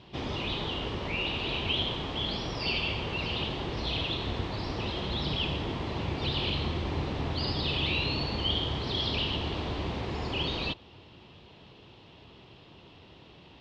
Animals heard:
Brown Creeper, Eastern Wood pewee, Red-eyed Vireo, Scarlet Tanager